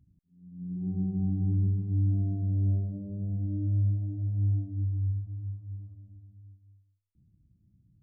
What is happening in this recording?
rnd moan31
ambient organic moan sound
ambience, ambient, atmosphere, dark, horror, moan, organic, outdoor, random